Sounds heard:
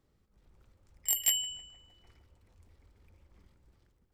bicycle bell, bicycle, vehicle, alarm, bell